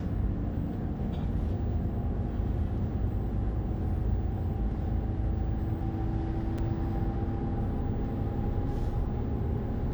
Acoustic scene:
bus